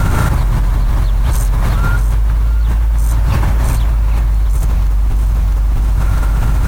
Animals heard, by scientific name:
Chorthippus brunneus